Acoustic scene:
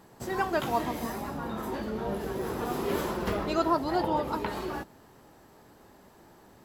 crowded indoor